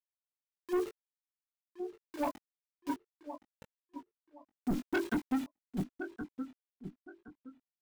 someone vomiting in a bathroom.
bath, bathroom, toilet, UPF-CS14, vomit, WC